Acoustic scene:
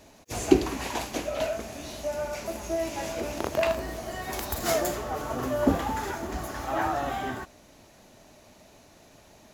cafe